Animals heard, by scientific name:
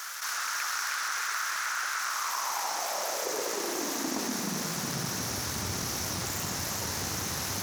Magicicada tredecassini